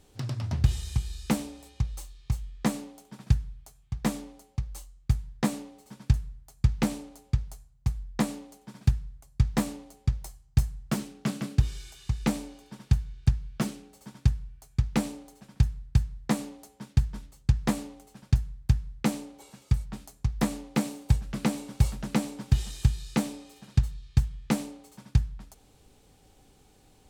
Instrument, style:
drum kit, rock